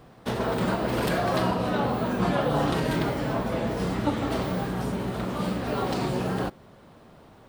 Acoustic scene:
crowded indoor